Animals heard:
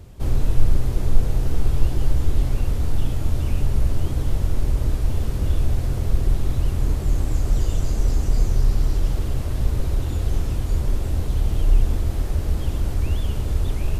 Black-and-white Warbler, Brown Creeper, Nashville Warbler, Scarlet Tanager